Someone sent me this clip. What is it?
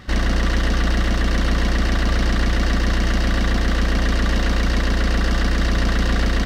Engine On Fiat Panda 2007 External 01
2007, Engine, external, Fiat, On, Panda